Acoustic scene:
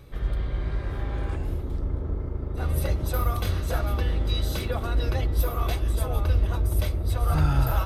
car